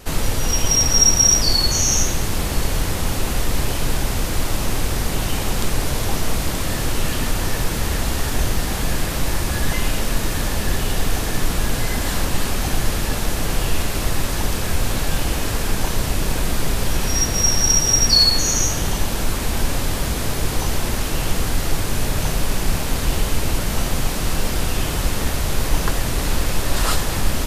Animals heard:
Black-throated Green Warbler